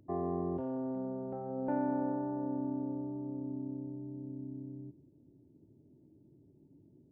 Song2 RHODES Do 4:4 80bpms
HearHear, loop, blues, rythm, beat, Chord, Do, Rhodes, bpm, 80